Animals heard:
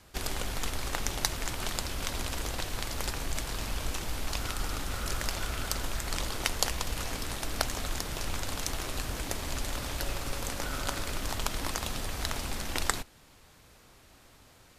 American Crow